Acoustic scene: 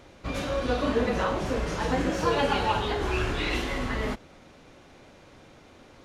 cafe